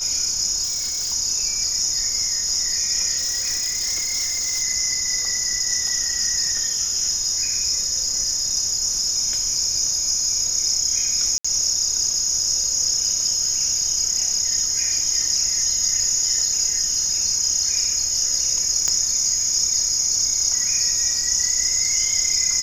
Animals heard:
Black-faced Antthrush, Bluish-fronted Jacamar, Buff-breasted Wren, Goeldi's Antbird, Gray-fronted Dove, Rufous-fronted Antthrush, unidentified bird